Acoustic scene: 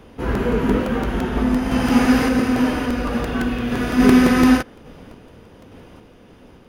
subway station